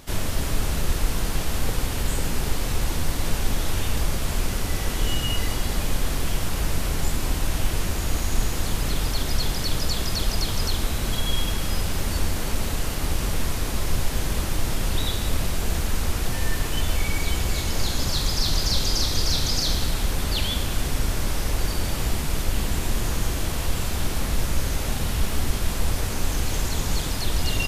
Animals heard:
Blue-headed Vireo, Hermit Thrush, Ovenbird